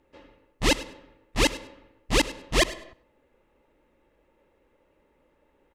Live Wonk Synth 09
8bit, arcade, session, synth